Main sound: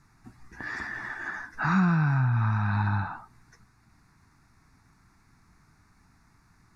sigh